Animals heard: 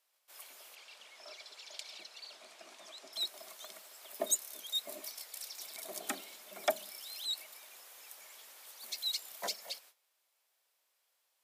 Red-billed Firefinch, Red-cheeked Cordonbleu